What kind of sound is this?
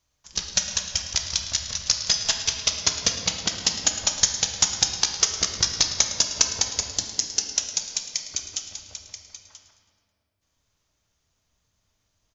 Dog Scratching Itself With Tags Jingling Foley
I needed a sound FX of a dog scratching itself for a 3D animation, so I did this foley recording.
First I tapped a bunch of keys to simulate the tags jingling. Then I scratched my pants to the timing of first track.
Enjoy!